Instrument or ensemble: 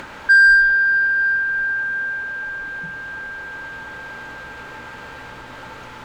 tubular glockenspiel